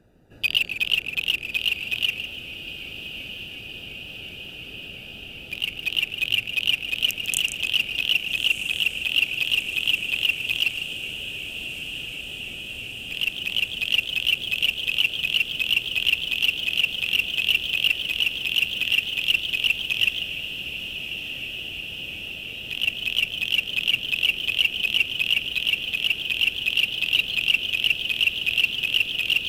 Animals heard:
Pygmy Batis, Yellow-breasted Apalis